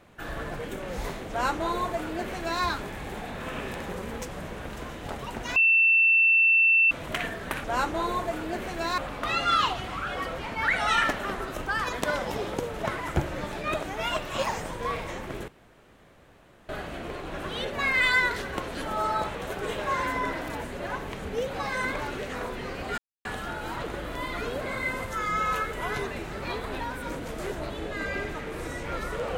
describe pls
20061222.christmas.ambiance.04
street ambiance during Christmas in Seville, Spain. Voices of people passing, happy kids play around
street, christmas, ambiance, winter, spain, binaural, city, field-recording, children